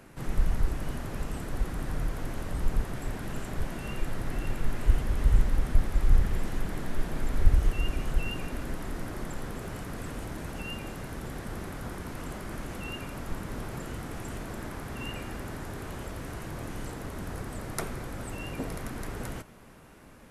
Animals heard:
Tufted Titmouse